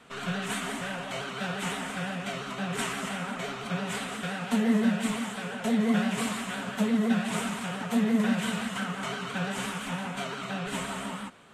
arpeggio by persian musical instrument cetar ....